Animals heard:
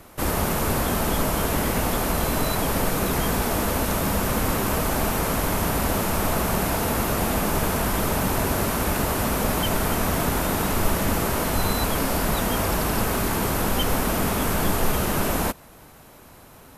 White-crowned Sparrow, unidentified bird